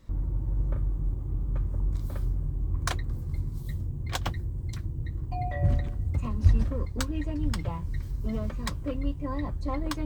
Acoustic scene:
car